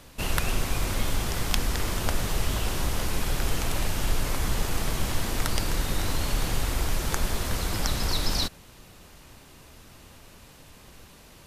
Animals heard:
Eastern Wood pewee, Great Crested Flycatcher, Ovenbird